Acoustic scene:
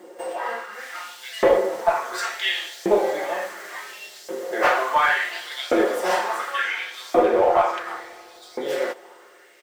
cafe